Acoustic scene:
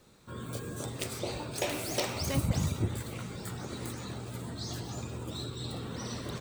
residential area